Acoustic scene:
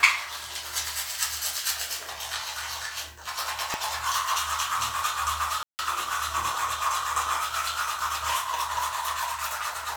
restroom